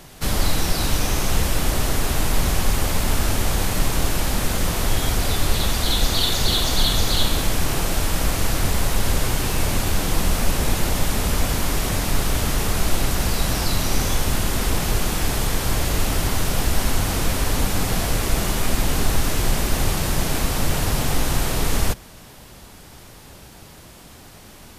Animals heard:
Black-throated Blue Warbler, Hermit Thrush, Ovenbird